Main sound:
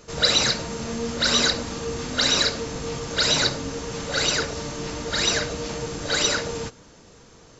slide rail